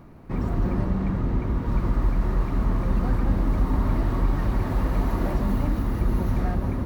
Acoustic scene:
car